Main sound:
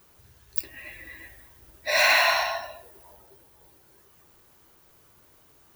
sigh